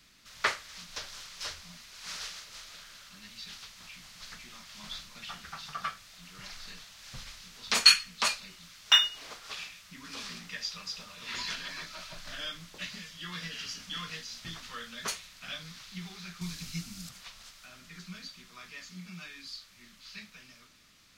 This recording is of myself making breakfast in my kitchen. You can hear a full range of activity from boiling a kettle to the 'pop' of a toaster and in the background BBC radio 4.
Recorded using a Sharp MD MT80HS and a home made stereo imaging mic.
Yum, yum. You can smell the toast!